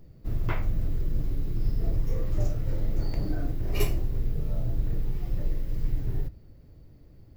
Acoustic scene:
elevator